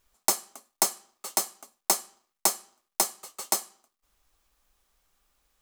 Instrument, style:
drum kit, hiphop